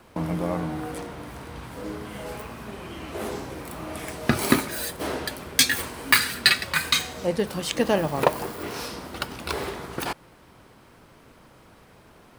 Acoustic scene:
restaurant